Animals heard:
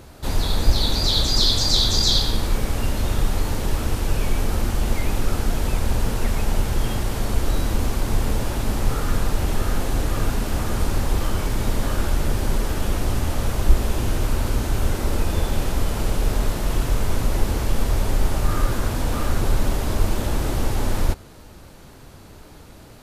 American Crow, American Robin, Hermit Thrush, Ovenbird